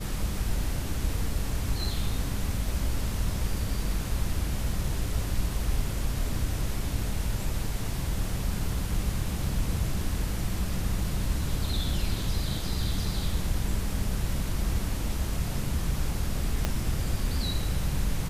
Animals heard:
Black-throated Green Warbler, Blue-headed Vireo, Ovenbird